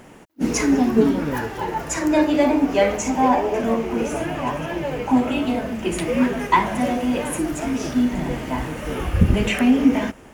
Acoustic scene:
subway station